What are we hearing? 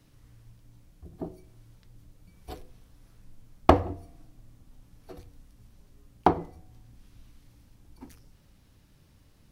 Picking up and setting down two different glasses. Linoleum countertop. A bit of water in each glass. The second one is more like a jar.